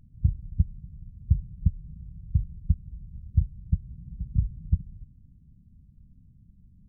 SW002 Stethoscope Chest Heart Heartbeat Clean At Heart
A stethoscopic recording of the human heart, picked from our sound collection on the sounds of the human body, available here:
beating, blood, body, bodysound, heart, heart-beat, heartbeat, heart-sound, human, man, organs, sound, stethoscope, stethoscopic